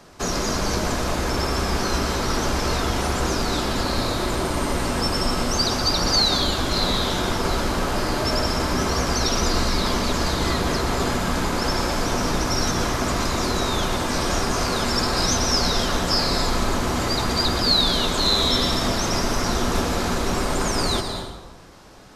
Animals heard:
Rufous-collared Sparrow, Yellow-faced Grassquit